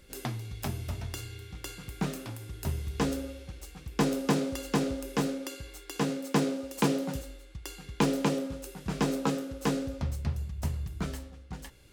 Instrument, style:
drum kit, latin